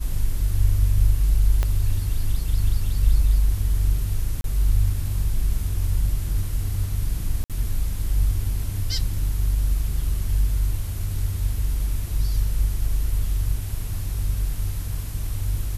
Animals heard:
Hawaii Amakihi